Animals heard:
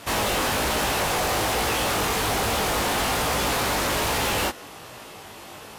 Red-eyed Vireo